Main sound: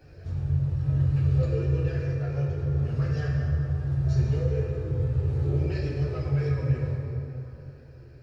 speech